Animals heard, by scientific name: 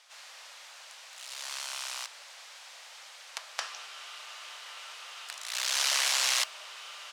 Saga hellenica